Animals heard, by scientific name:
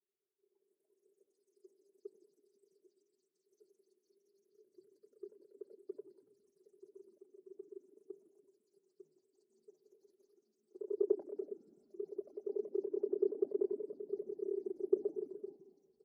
Tettigonia viridissima